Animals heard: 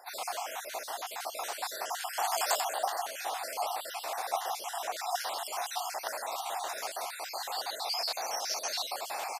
Magnolia Warbler, Northern Parula